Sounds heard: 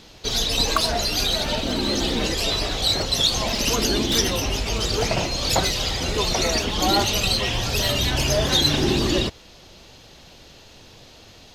bird, chicken and rooster, wild animals, animal, fowl, livestock and farm animals and working animals